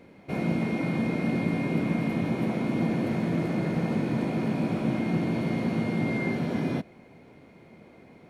A plane launching. Recorded with an iPhone.